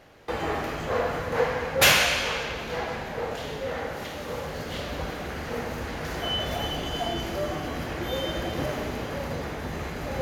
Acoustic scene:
subway station